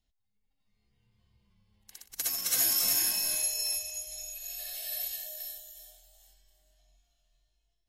glass bottle dropped (slowed down)
the sound of a glass clunk in slow motion and higher pitch
distorted, glass, slow